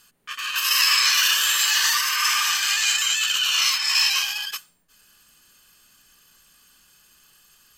Fork scraping metal 6
Fork scraping metal sound, like nails scraping sound
fork, metal, nail, pain, plate, scrap, scrape, scraping, steel